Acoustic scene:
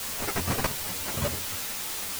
kitchen